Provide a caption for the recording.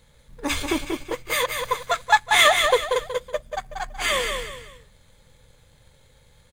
Girl laughing and gasping
some laughter i recorded of myself with the pitch and treble raised
girl, happy, laughing, laughter, woman, chuckle, giggle, laugh, giggling, female